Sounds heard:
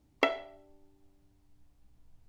bowed string instrument, musical instrument, music